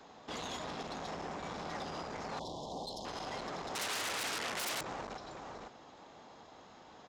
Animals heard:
Red-winged Blackbird